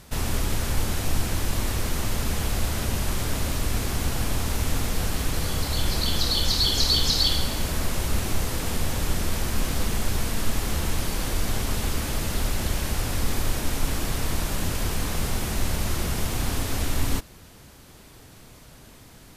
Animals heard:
Ovenbird